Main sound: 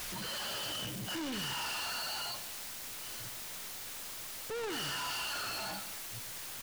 sigh